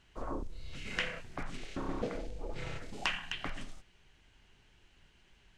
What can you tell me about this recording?
Ugly delayed loop.
loop, rhythm